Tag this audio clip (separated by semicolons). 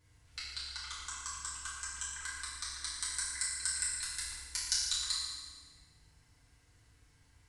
knife; manipulation; MTC500-M002-s14; pitch; utility